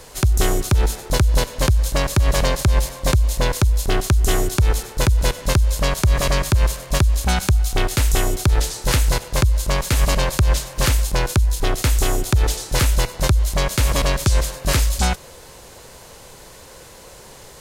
House Music Loop
Has 2 full bars.